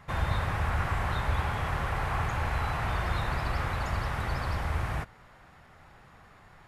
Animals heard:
Common Yellowthroat, Purple Finch